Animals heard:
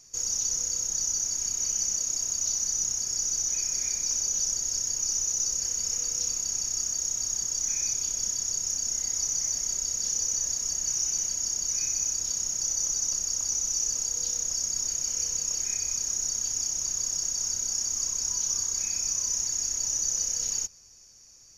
Black-faced Antthrush, Goeldi's Antbird, Gray-cowled Wood-Rail, Gray-fronted Dove, unidentified bird